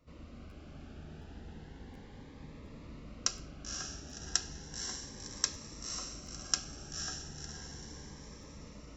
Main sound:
valve